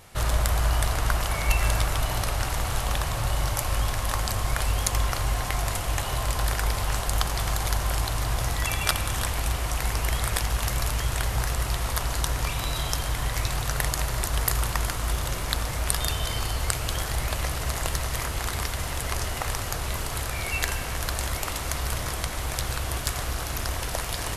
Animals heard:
Wood Thrush